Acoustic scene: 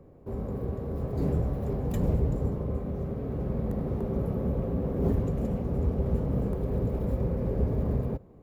bus